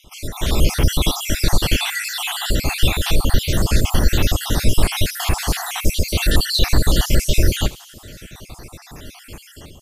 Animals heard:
Chestnut-sided Warbler, Eastern Wood pewee, Red-eyed Vireo, Wood Thrush